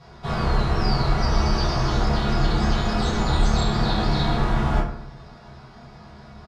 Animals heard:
Black-throated Blue Warbler, Blackburnian Warbler, Ovenbird, Red-eyed Vireo